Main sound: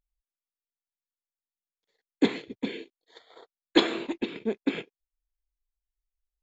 cough